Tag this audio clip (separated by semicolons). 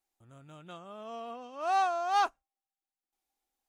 666moviescreams; horror; scary; scream; screaming